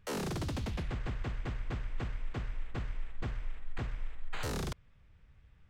Granular Bass Kick Turn
This is when I was playing around the "Together layer samples technique" using Dblue Glitch.
4x4-Records, Bass, Breakbeat, Clap, Closed, Drum, Drums, EDM, Electric-Dance-Music, Hi-Hats, House, J, Kick, Lee, Off-Shot-Records, Ride, Stab